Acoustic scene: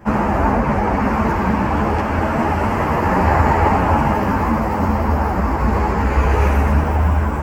street